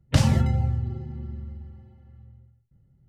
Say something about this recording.
I made this sound for when a character in a video game takes damage. Enjoy!
damage, game-sound, hit, hp, video-game